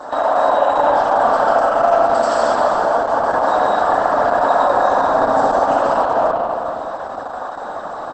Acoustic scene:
subway station